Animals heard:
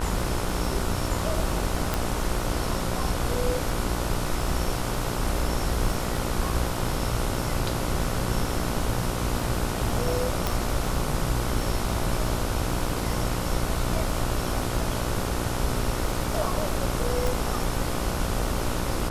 White-tipped Dove